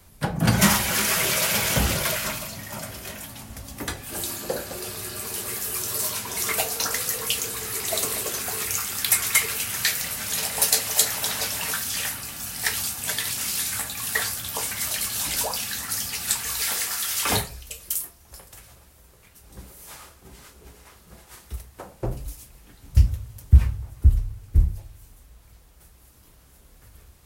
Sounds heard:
footsteps, running water, toilet flushing